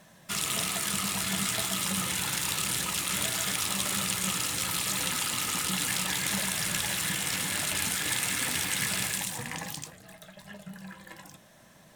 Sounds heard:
bathtub (filling or washing), sink (filling or washing), water tap and faucet, domestic sounds and home sounds